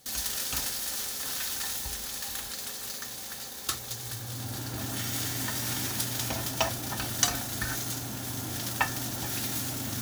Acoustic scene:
kitchen